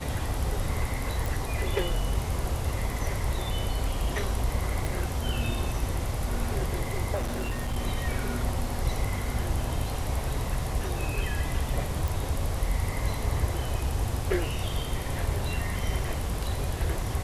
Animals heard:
Wood Thrush